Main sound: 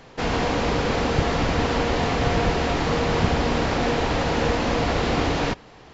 fan